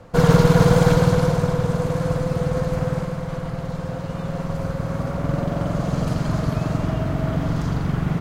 scooters pass by slow and medium speed